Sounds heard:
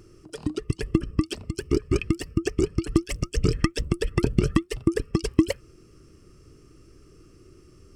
gurgling, water